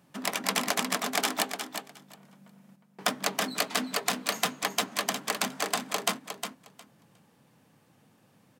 door handle
door, Handle, sound, fresh